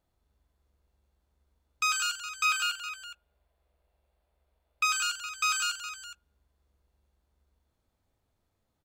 Office phone
A simple recording of a phone.
phone, british-phone, telephone